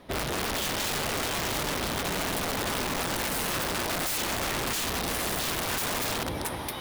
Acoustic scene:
subway station